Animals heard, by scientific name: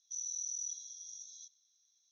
Leptodactylus podicipinus